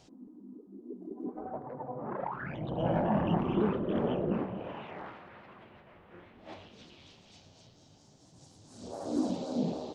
16.This sample is part of the "ESERBEZE Granular scape pack 3" sample pack. 4 minutes of weird granular space ambiance. Cosmic radio interference.